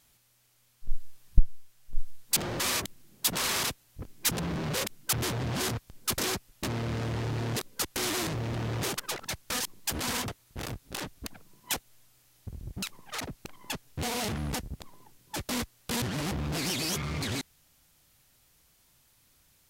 Tape noises - sqiggles, slowing down, speeding up, pausing
Tape noises created by speeding up and slowing down cassette tapes and manipulating the pause button.
mechanical, noise, music, tape